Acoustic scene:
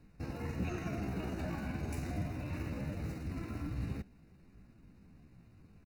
subway station